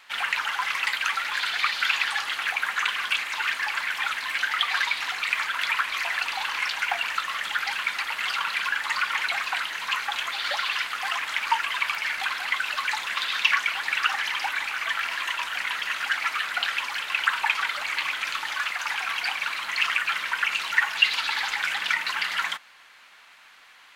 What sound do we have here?
A stereo field-recording of a wooded mountain stream.